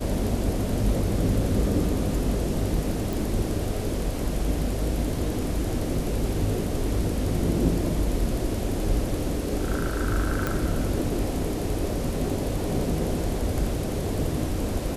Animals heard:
Downy Woodpecker